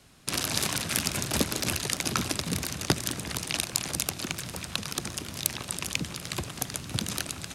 Plastic grocery bags
You could pretend this what ever you want. It could be fire crackling, a rock slide, walking through snow, an ocean… but it’s just a bunch of Safeway and Walmart grocery bags. Have fun
static, click